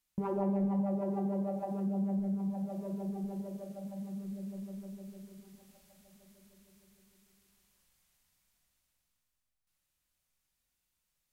soft rubber
twang-like sound emulating a ruler movement